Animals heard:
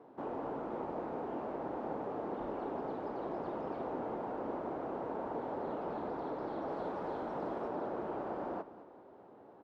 Ovenbird